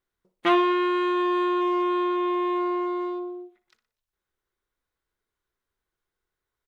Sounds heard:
wind instrument and woodwind instrument, musical instrument, music